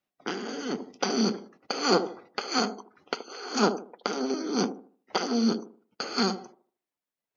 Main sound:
throat clearing